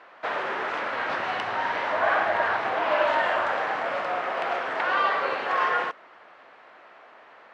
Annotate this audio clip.
collab-20220510 PistesRoquetes Transit Humans Football Nice Complex
Urban Ambience Recording in collab with La Guineueta High School, Barcelona, April-May 2022. Using a Zoom H-1 Recorder.
Complex, Football, Humans, Nice, Transit